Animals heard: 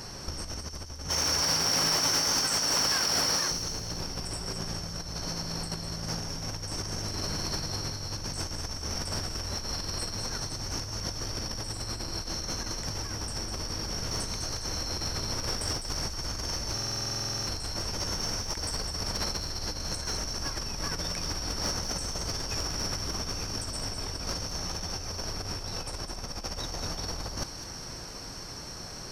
Clay-colored Thrush, unidentified bird